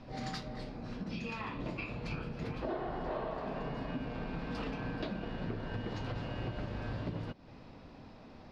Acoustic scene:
elevator